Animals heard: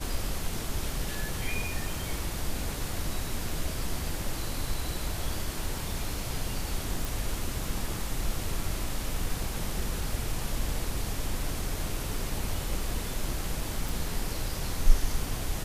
Hermit Thrush, Winter Wren